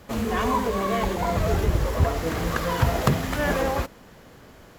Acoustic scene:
park